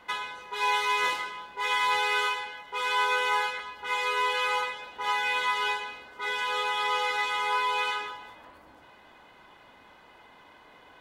Car alarm honking horn in parking garage